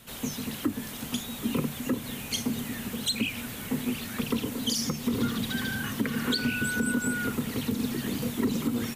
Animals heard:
Red-cheeked Cordonbleu, Superb Starling